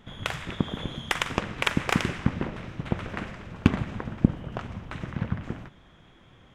Fireworks going off in various places within Santa Ana recorded with Roland CS-10EM Binaural Microphones/Earphones and a Zoom H4n Pro. No Post-processing added.
ambient, bang, binaural, binauralrecording, binauralrecordings, bomb, boom, exploding, explosion, explosions, explosive, fieldrecord, field-recording, fieldrecording, fire-crackers, firecrackers, firework, fire-works, fireworks, fourth-of-july, kaboom, loud, new-year, newyear, newyears, rocket, rockets